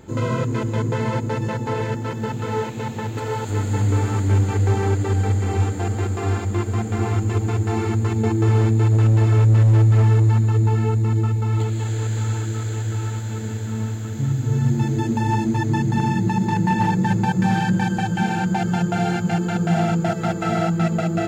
meditation music and voice by kris
did this on ableton with my own voice :)
voice, old-music, kris-klavenes, music